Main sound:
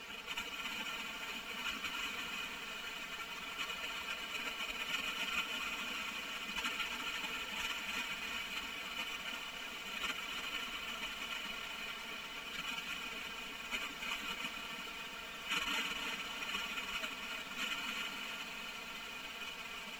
mosquito